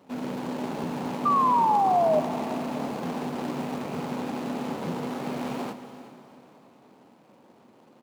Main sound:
slide rail